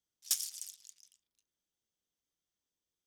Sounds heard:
rattle (instrument), percussion, musical instrument, music